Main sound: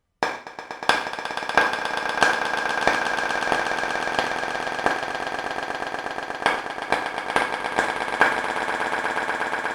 hammer